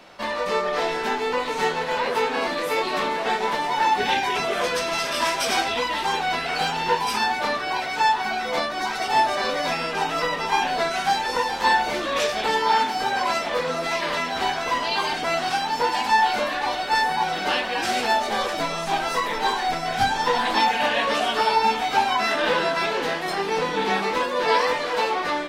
IRISH PUB the cobblestone
recording of ambience in Dublin pub the cobblestone, with traditional irish music
music, pub, tradition